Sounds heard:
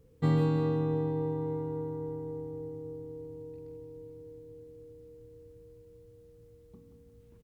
acoustic guitar, strum, guitar, plucked string instrument, musical instrument, music